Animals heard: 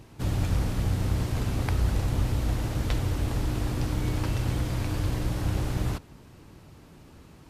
Hermit Thrush